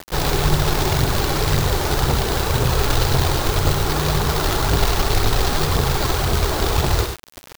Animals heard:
Tufted Titmouse